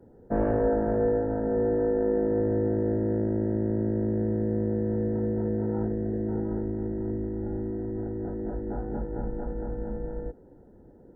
creepy ambient 2
ambient, anxious, creepy, loop, nightmare, scary, sinister, spooky, suspense, terrifying, terror, thrill, weird